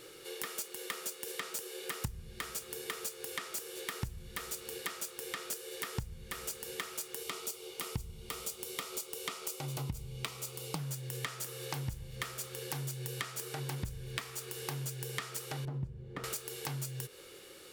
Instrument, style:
drum kit, afrocuban